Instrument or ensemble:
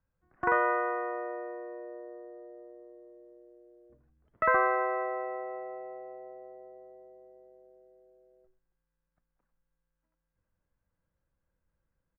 electric guitar